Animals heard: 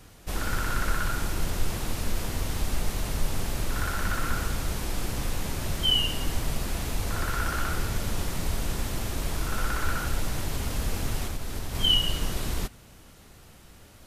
Downy Woodpecker, Hermit Thrush